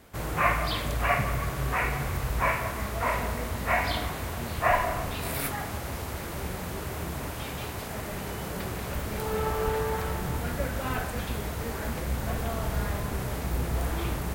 2015 Vanzone ChurchBells and Garden Ambience Dogs Barking
Vanzone, atmosphere, bark, bells, church, dog, field, field-recording, italy, mountains, recording, ringing, village